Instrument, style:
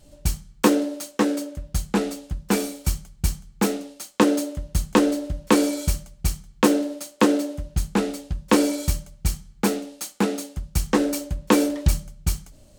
drum kit, funk